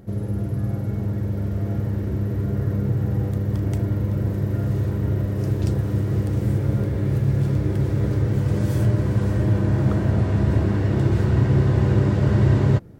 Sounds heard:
microwave